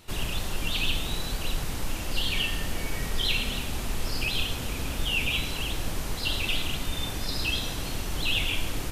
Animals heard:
Eastern Wood pewee, Hermit Thrush, Red-eyed Vireo